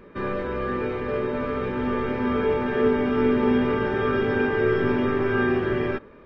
Ambient Wave 4 (Stretched)
echo, loop, ambient, stretch, piano, extreme, ambience, pauls